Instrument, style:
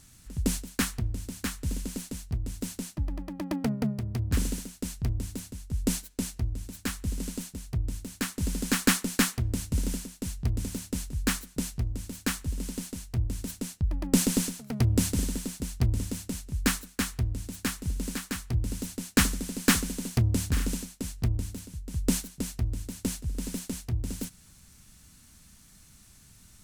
drum kit, latin